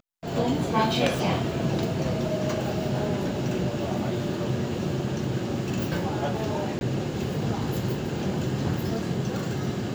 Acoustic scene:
subway